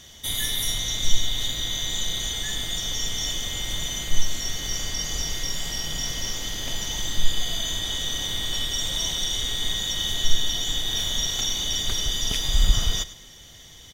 taman negara crickets and peeps
sounds of birds insects and miscellaneous rainforest creatures recorded in Malaysia's stunning Taman Negara national park. Uses the internal mic on my H4 Zoom.